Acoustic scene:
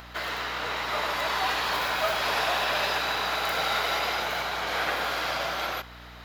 residential area